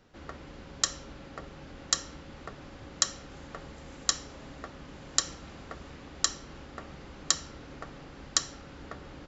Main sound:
valve